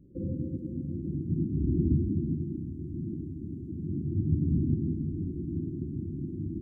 wendywater2minheel
and sound editing.